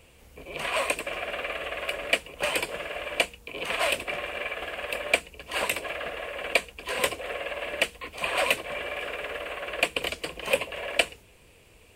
Phone: Rotary Dial
Rotary dialing on an old phone.
Phone, Rotary, Old-Phone